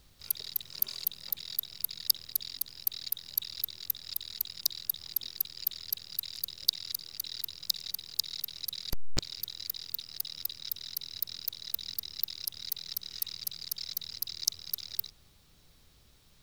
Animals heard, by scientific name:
Gryllus campestris